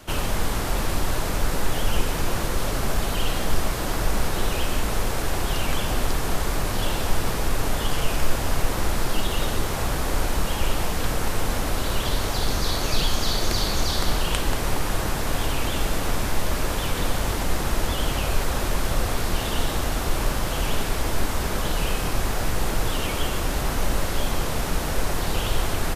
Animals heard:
Ovenbird, Red-eyed Vireo